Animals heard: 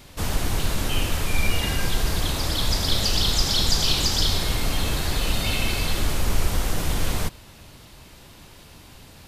Hermit Thrush, Ovenbird, Unknown, Wood Thrush